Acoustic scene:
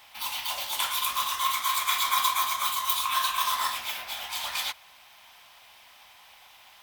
restroom